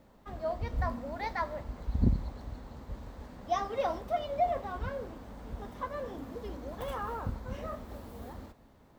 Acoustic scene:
residential area